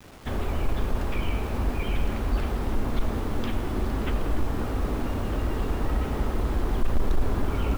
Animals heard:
American Robin, Canada Goose, Common Grackle